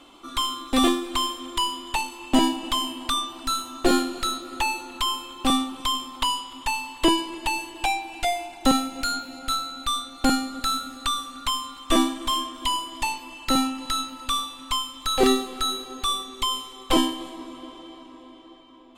Kawaii Music Box
A cute and creepy music box hiding on the attic.